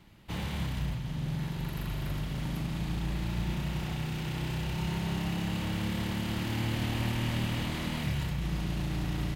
LS 34218 PH Tricycle
Ride a tricycle in the small streets of Manila, Philippines. (binaural, please use headset for 3D effect)
I made this recording while riding a tricycle for a short trip in the smalls streets of Manila, Philippines.
A tricycle is a cheap transportation usually used by many Filipino people for short trips. It consists in a small motorbike with a side-car.
Here, you’re in the side-car. You can hear the engine of the tricycle, and sounds coming from the surrounding.
Recorded in January 2019 with an Olympus LS-3 and Soundman OKM I binaural microphones (version 2018).
Fade in/out and high pass filter at 80Hz -6dB/oct applied in Audacity.
accelerate, accelerating, acceleration, ambience, atmosphere, binaural, city, engine, field-recording, Manila, motorcycle, Philippines, ride, soundscape, street, town, travel, tricycle, trip, vehicles